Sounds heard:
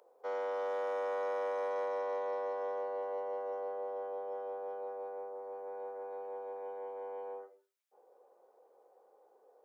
wind instrument and woodwind instrument, musical instrument, music